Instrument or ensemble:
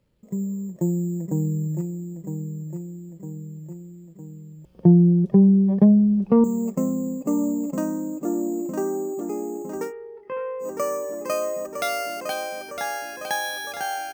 electric guitar